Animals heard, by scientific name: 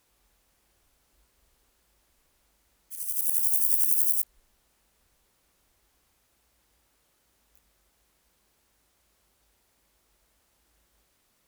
Chorthippus bornhalmi